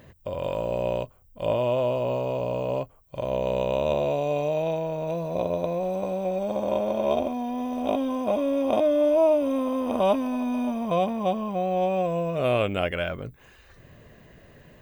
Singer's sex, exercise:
male, scales